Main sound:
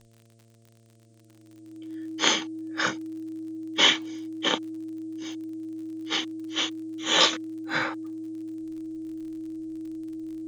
sniff